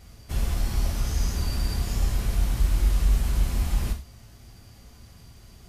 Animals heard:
Black-throated Green Warbler, Hermit Thrush